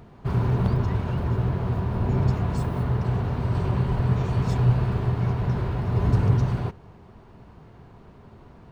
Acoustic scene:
car